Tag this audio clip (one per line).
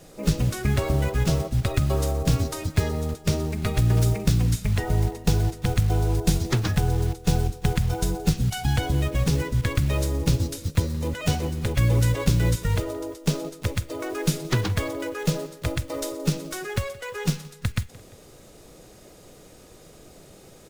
80s
bass
beat
comet
disco
drum
electronic
loop
portasound
pss170
retro
slide
snare
synth
techno
yamaha